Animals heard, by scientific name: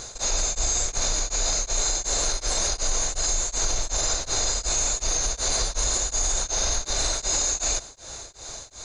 Leptodactylus notoaktites